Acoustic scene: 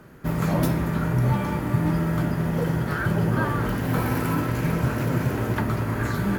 cafe